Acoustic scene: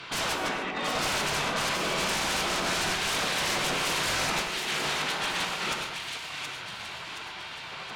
cafe